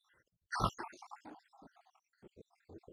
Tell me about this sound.
Balloon - Deflate 06
Fun with balloons :)
Recorded with a Beyerdynamic MC740 and a Zoom H6.
Air, Balloon, Gas, Pressure